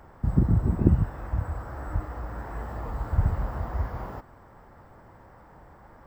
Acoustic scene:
residential area